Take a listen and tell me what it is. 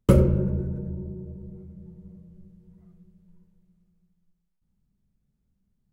efan grill - hit 3
An electric fan as a percussion instrument. Hitting and scraping the metal grills of an electric fan makes nice sounds.
electric-fan, metallic, reverberation, sample